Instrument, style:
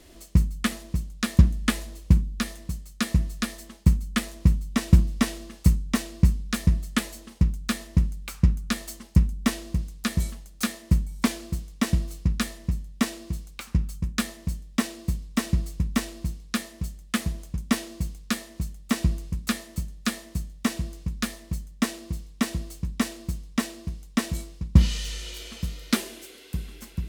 drum kit, rock